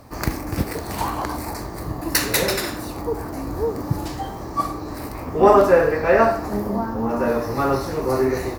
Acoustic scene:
crowded indoor